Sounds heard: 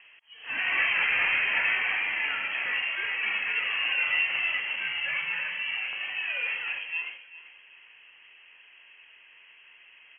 laughter, human voice